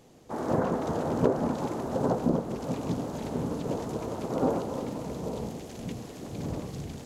br Thunder1
Recorded in Colorado mountains with some great echos.
field-recording, thunder